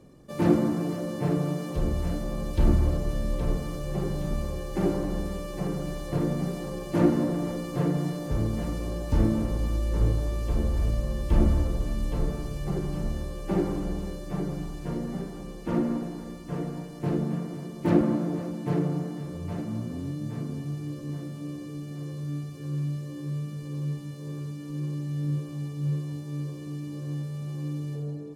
Tension orchestra chords.
synths:ableton live,kontakt.
contrabass, loops, orchestral, instruments, orchestra, strings, soundtrack, music, classic, chords, original, Tension, ensemble, bowing